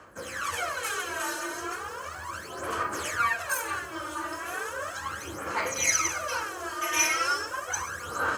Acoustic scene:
cafe